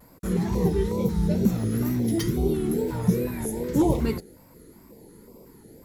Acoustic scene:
crowded indoor